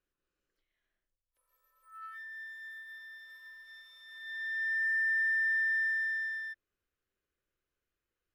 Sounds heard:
wind instrument and woodwind instrument, musical instrument, music